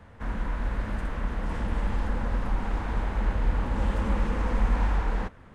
light sunday city traffic
Recorded in Esbjerg, Denmark, on a Sunday afternoon. Not much traffic. Just a few cars and a bus is passing. Sony HI-MD walkman MZ-NH1 minidisc recorder and two Shure WL183